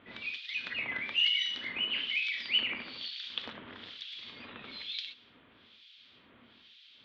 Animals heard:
Apapane, Red-billed Leiothrix